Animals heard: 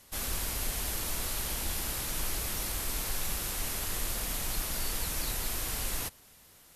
Eurasian Skylark